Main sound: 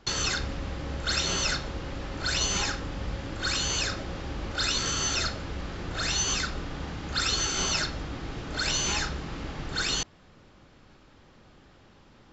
slide rail